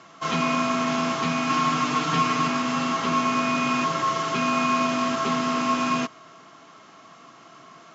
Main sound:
slide rail